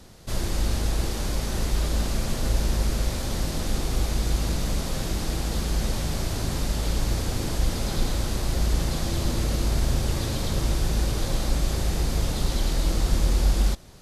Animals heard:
American Goldfinch